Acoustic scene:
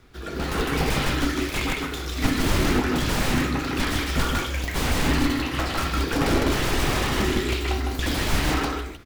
restroom